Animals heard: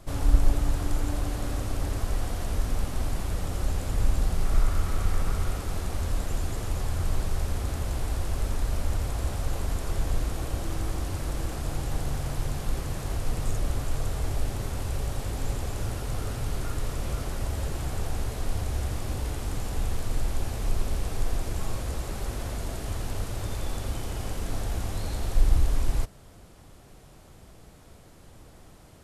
American Crow, Black-capped Chickadee, unidentified bird